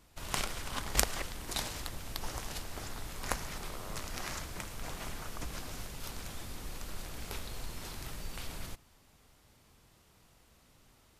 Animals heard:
Winter Wren